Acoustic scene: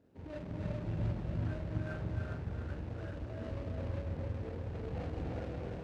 restaurant